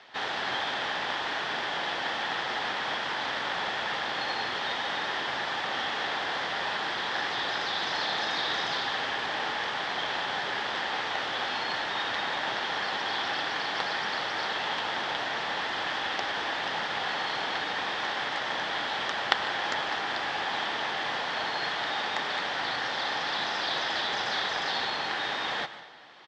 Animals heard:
Black-capped Chickadee, Ovenbird